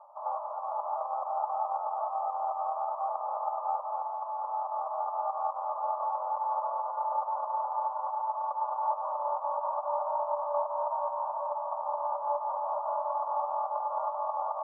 Ambient Drone 21.07.2018
Level sound, drone, ambient. Used: Strings, Drums, Synth.
ambiance, ambient, anxious, background, background-sound, creepy, disgust, disgusting, drone, dying, evolving, experimental, fear, Gothic, haunted, horror, level, light, loading, location, nature, pad, scary, sinister, soundscape, stalker